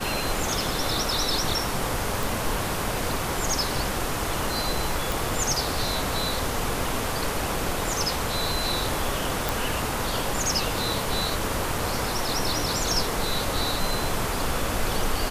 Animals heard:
Dusky Flycatcher, MacGillivray's Warbler, Mountain Chickadee, Western Tanager